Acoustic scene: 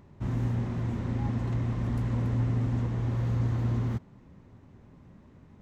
subway